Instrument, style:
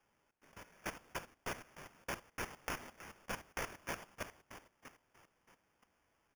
drum kit, funk